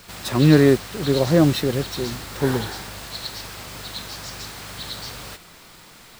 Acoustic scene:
park